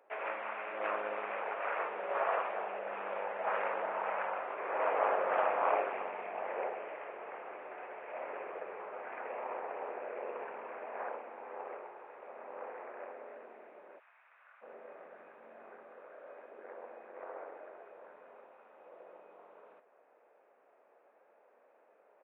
AIR Lancaster By1
Clean Fly-by of the last working WWll Lancaster Bomber four engine propeller airplane
recorded over Toronto with Tascam DR100, Neuman KM150 stereo pair.
airplane, Bomber, Fly-by, four-engine, Lancaster, propeller, WWII